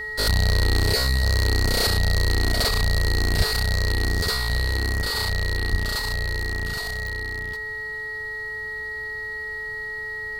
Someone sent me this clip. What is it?
This sample was generated in SFXR, then edited in Audition. I slowed the original track x8 and faded the last 3 seconds.